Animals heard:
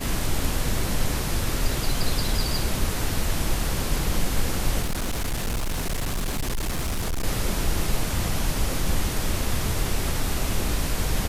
Yellow-rumped Warbler